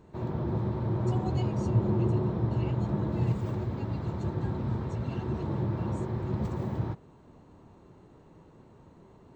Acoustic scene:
car